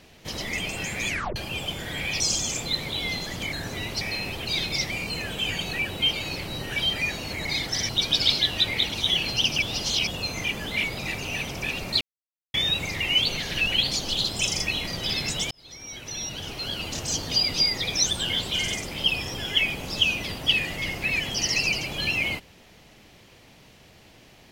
Full-Chorus
Dawn chorus on a windy morning, on Cumberland Campsite in Fort Augustus.
birds, bird-song, dawn-chorus, field-recording